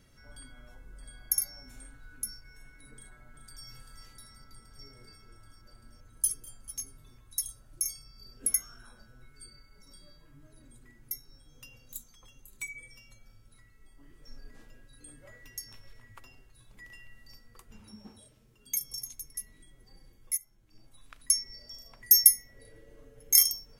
one in a series of recordings taken at a hardware store in palo alto.